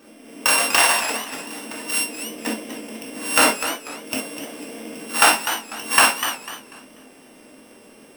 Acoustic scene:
kitchen